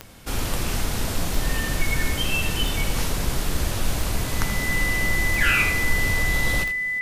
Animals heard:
Hermit Thrush, Veery